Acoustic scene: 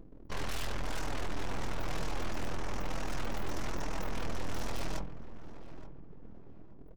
bus